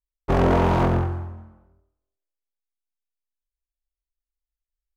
As requested by richgilliam, a mimicry of the cinematic sound/music used in the movie trailer for Inception (2010).
cinematic, horns, inception, request, stab, trombone